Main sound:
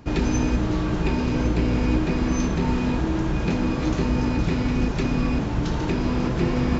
slide rail